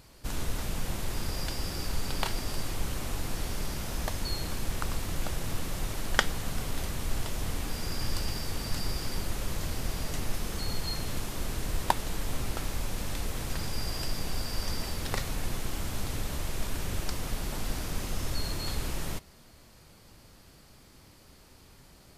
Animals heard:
Black-throated Green Warbler, Dark-eyed Junco